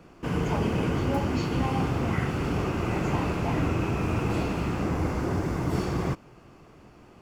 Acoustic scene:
subway